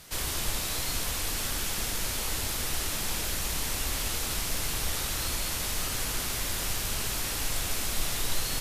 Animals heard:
Eastern Wood pewee